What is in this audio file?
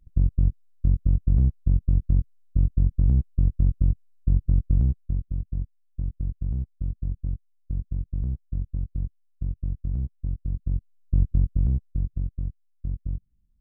one more bassline